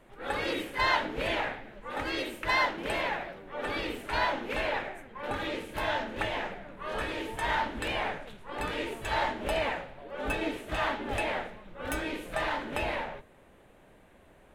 Release Them Here: Sea-Tac Airport Travel Ban/Immigration Protest
"Release them here..."
(That moment when an imperfect announcement cuts off a a medley of chants and brings good news)
Field/protest recording
Sea-Tac Airport, Seattle, WA, US
Immigration/Travel Ban Protest
1/28/2017?
Source:
DPA 4060 mics (used as binaural) -> Sound Devices 702
chant, field-recording